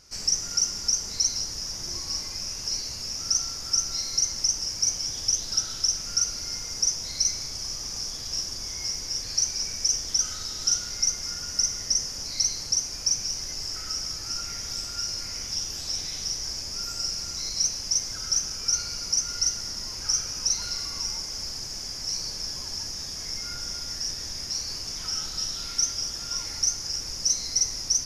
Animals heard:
Dusky-capped Greenlet, Golden-crowned Spadebill, Gray Antbird, Hauxwell's Thrush, Purple-throated Fruitcrow, Screaming Piha, White-crested Spadebill, White-throated Toucan